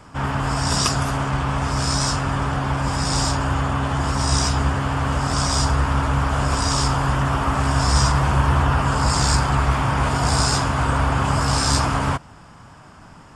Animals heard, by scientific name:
Neotibicen robinsonianus